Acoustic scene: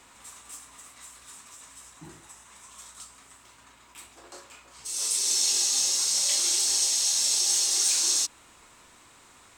restroom